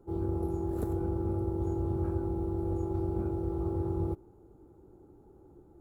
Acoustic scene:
bus